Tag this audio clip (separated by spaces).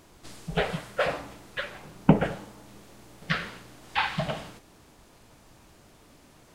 floor footsteps steps walking wood